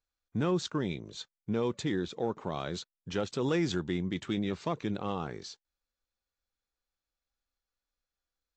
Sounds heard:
speech, human voice